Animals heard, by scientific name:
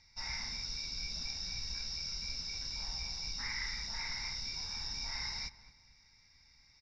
Boana albopunctata